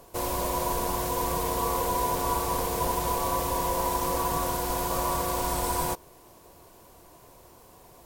Denver Millennium Bridge 03
Contact mic recording of the Millennium Bridge in Denver, CO, USA, from the lower southeast stay third from the pylon. Recorded February 21, 2011 using a Sony PCM-D50 recorder with Schertler DYN-E-SET wired mic.
contact-mic, Millennium-Bridge, normalized, construction-noise, contact, Sony, mic, Colorado, Denver, bridge, Schertler, DYN-E-SET, wikiGong, PCM-D50, contact-microphone, field-recording, construction